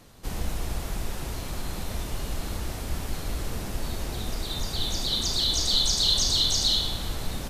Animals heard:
Ovenbird